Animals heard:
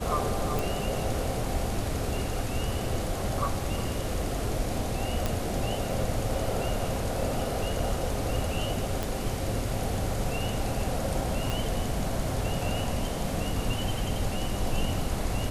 Canada Goose